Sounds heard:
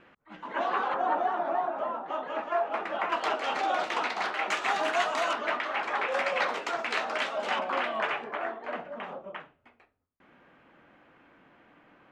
applause, human group actions